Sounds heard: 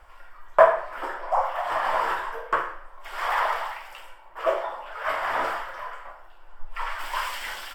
bathtub (filling or washing), domestic sounds and home sounds